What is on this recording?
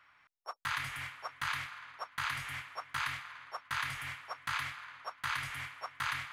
percussion cut from my latest hard trance track